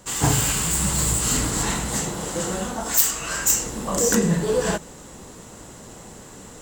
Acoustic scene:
elevator